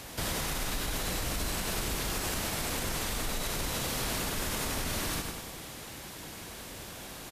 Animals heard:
Golden-crowned Kinglet, Mountain Chickadee